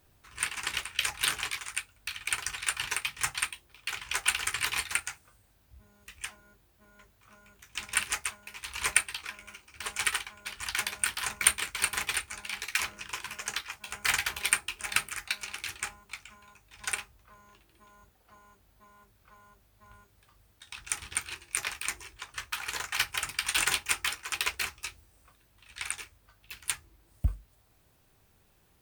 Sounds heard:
keyboard typing